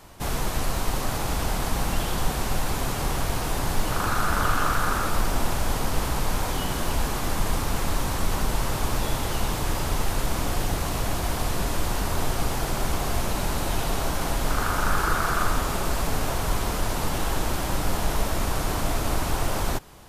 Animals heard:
Hairy Woodpecker